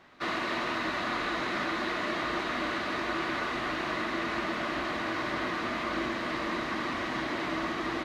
Boil water (Electric kettle)
The water boil in the electric kettle.
water, Bubble, Boil